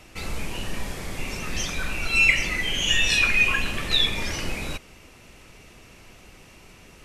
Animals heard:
Iiwi